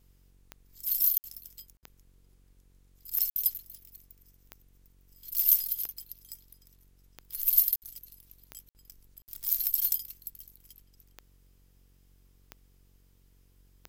Earring Anklet Payal Jhumka Jewellery
Some jewellery sounds